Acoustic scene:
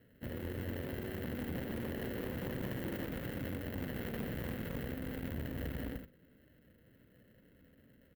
street